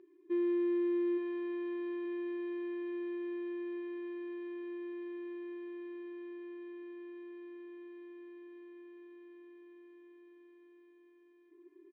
Dist Chr Dmin 2strs 12th
Fretted 12th fret on the D (4th) string and the 10th fret on the G (3rd) string. Down strum.
guitar, guitar-chords, lead, chords, distorted-guitar, distorted, lead-guitar, distortion